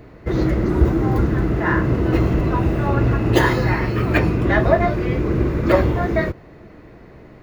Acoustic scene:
subway